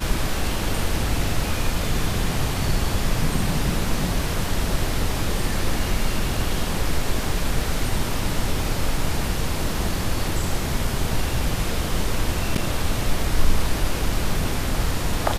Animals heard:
Hermit Thrush